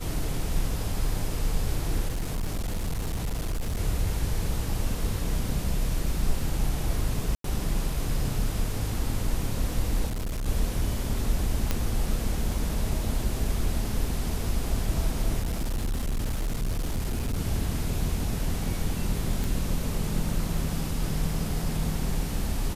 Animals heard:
Dark-eyed Junco, Hermit Thrush